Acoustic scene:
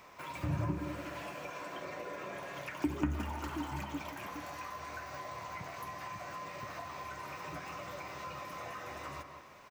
restroom